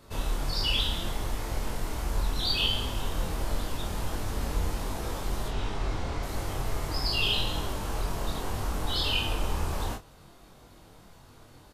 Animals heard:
Red-eyed Vireo